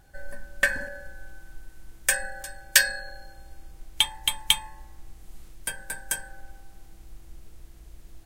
stainless steel pole beating